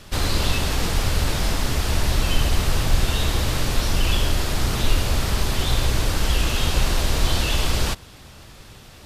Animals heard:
Red-eyed Vireo